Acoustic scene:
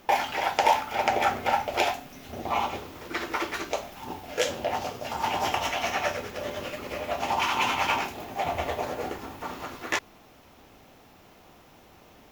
restroom